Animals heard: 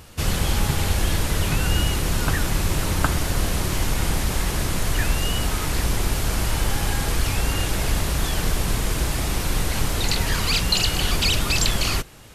Blue-naped Mousebird, White-browed Sparrow-Weaver